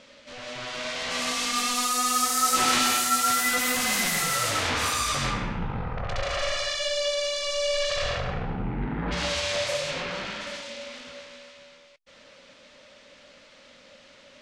Metal Screech
Alien/banshee/soul-reaping madness here. Sound made in Reason 8.
sounddesign, loud, abstract, synthesizer, synthesized, mutant